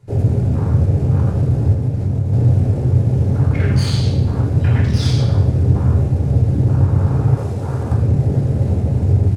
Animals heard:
Gray Catbird